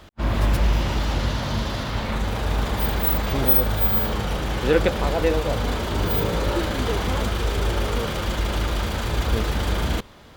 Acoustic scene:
street